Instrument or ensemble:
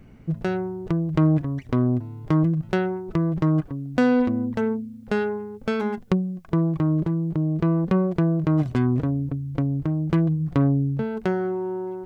acoustic guitar